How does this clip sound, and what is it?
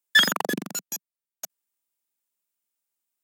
Glitchy sounds or little glitch beep mellodies.
Created using a VST instrument called NoizDumpster, by The Lower Rhythm.
Might be useful as special effects on retro style games or in glitch music an similar genres.
You can find NoizDumpster here:
You can find it here:
artificial, beep, beeping, computer, digital, electronic, glitch, harsh, lo-fi, noise, NoizDumpster, TheLowerRhythm, TLR, VST